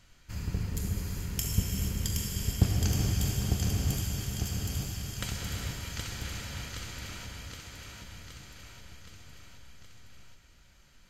some noise made of what I have on my workplace... just in few minutes. enjoy =)